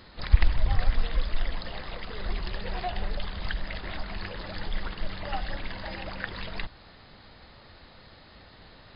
Soroll de l'aigua Isra y Xavi
Soroll de l'aigua en moviment d'un llac petit
field-recording, fondo